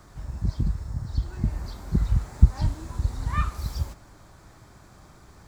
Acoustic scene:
park